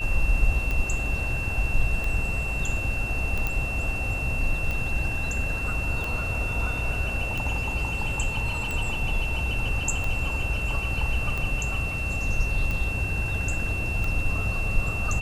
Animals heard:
Black-capped Chickadee, Northern Cardinal, Northern Flicker